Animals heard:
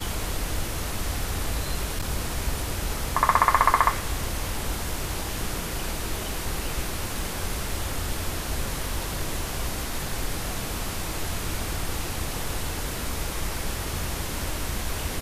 Northern Flicker